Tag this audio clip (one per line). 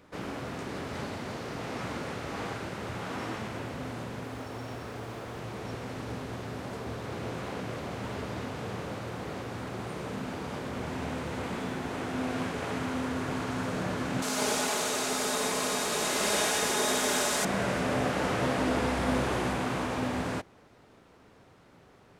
monte
ambience